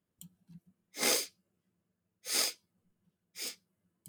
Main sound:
sniff